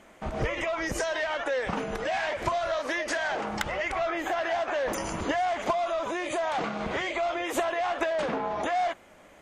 niech plona znicze dwaaaa
action samba scanding anticop slogans on an anticop demo held after an african man was murdered in warsaw in 2010